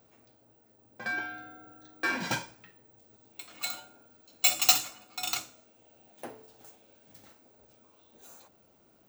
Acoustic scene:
kitchen